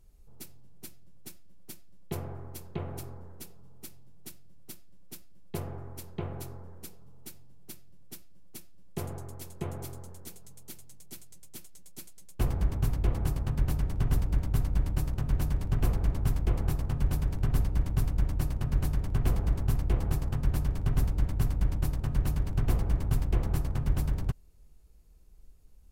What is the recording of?
Zombie Chase
Chase drums made 100% in LMMS Studio. Sounds: Hihat, bassdrum acoustic, brush, and tons. Action inspired in survival sombie games and movies.
ACTION, CHASE, CINEMATIC, DRUMS, FAST, HORROR, MUSIC, SURVIVAL, WILD, ZOMBIE